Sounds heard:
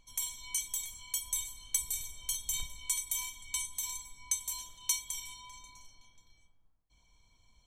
bell